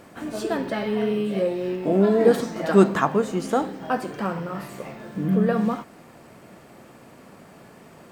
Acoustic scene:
crowded indoor